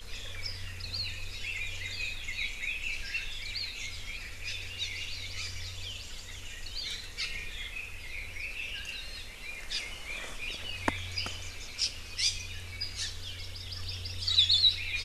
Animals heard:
Apapane, Hawaii Akepa, Hawaii Amakihi, Iiwi, Red-billed Leiothrix, Warbling White-eye